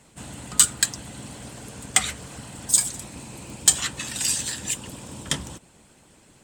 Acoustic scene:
kitchen